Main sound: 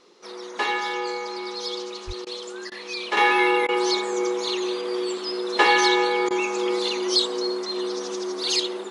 bell